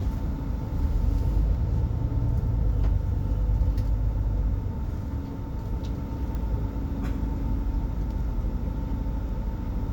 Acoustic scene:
bus